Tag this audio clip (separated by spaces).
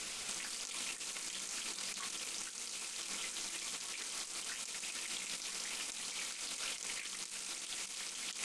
bath bathroom Shower sink water